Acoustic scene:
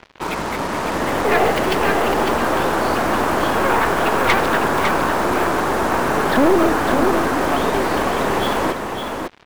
park